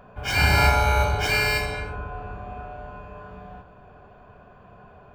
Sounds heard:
alarm